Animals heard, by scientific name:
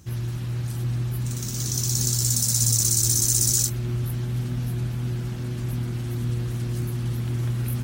Chorthippus biguttulus